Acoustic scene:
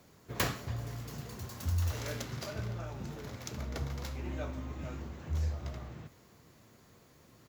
cafe